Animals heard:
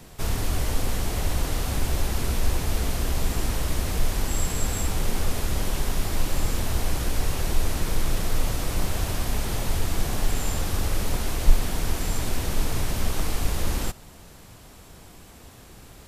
Brown Creeper